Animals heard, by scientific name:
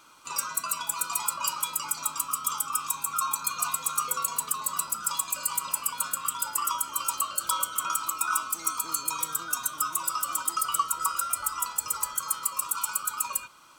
Decticus albifrons